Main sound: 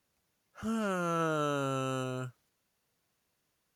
sigh